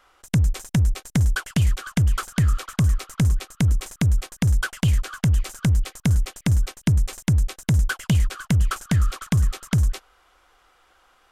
steady dance beat uncompressed
dance, beats